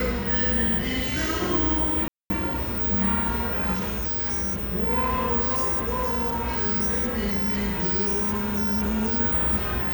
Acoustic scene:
restaurant